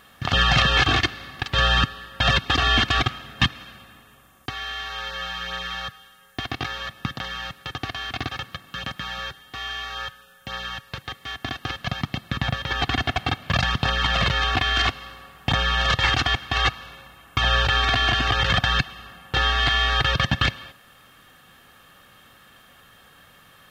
Playing with Guitar Cord
The sound produced from a guitar amplifier by touching the tip of the input cord to various parts of the guitar. This had moderate reverb and chorus effects on.
amplifier, guitar-amplifier